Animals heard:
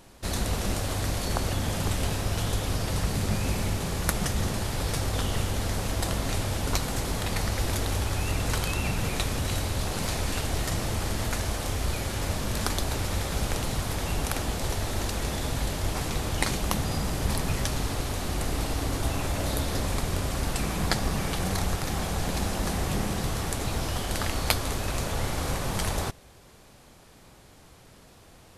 unidentified bird